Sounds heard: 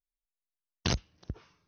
fart